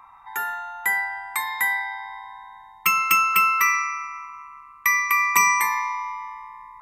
xmas bellis1
Especially for Christmas. These sounds are made with vst instruments by Hörspiel-Werkstatt HEF